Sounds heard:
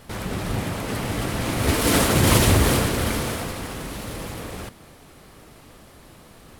waves and surf, ocean, water